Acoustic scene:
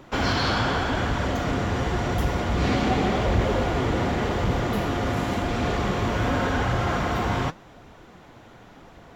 subway station